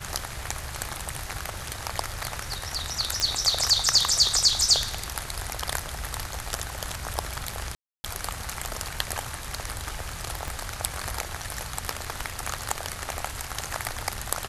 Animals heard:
Ovenbird